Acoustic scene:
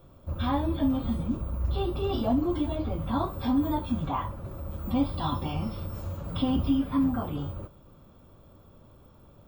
bus